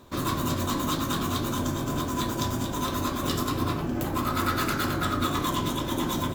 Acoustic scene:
restroom